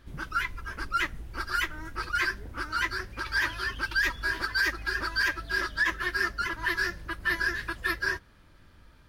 Birds in a zoo
A group of helmeted guineafowls calling loudly in a zoo. Recorded with an Olympus LS-14.
field-recording, animals